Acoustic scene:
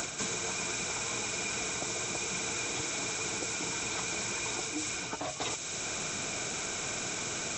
kitchen